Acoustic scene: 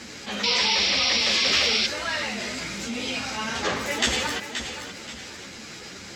cafe